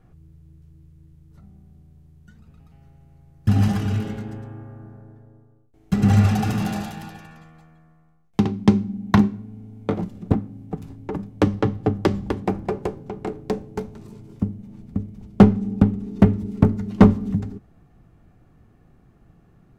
Guitar Experiment
Dropping smartphones on the strings of a guitar. Also rubbing them on it.
Recorded with Zoom H2. Edited with Audacity.
experiment, experimental, guitar, instrument, musical, string